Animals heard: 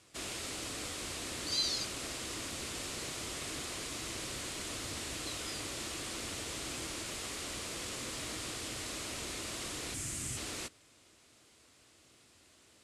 Hawaii Amakihi